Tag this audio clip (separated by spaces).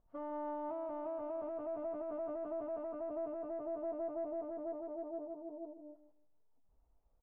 tenor-sax saxophone sampled-instruments vst